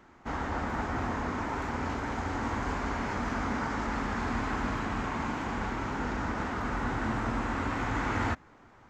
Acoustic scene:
street